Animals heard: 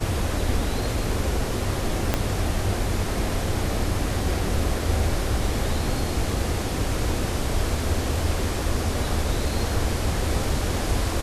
Eastern Wood-Pewee